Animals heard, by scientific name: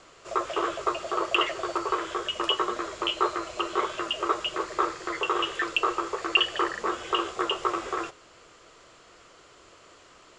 Boana faber, Leptodactylus latrans, Rhinella icterica, Scinax perereca, Sphaenorhynchus surdus